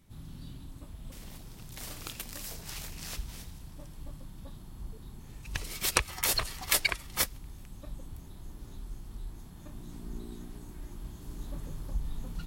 Digging a hole in earth with a pick